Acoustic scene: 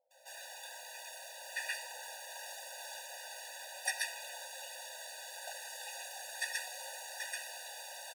park